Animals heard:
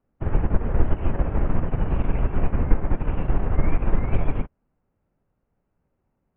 Blue-headed Vireo, Eastern Wood pewee, Red-eyed Vireo, Tufted Titmouse